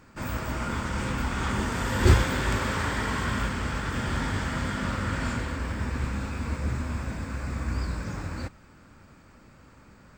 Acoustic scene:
residential area